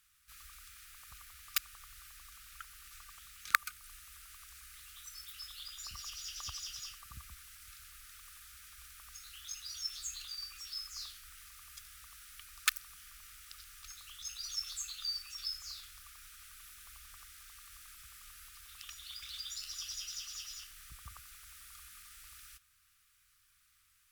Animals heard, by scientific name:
Poecilimon jonicus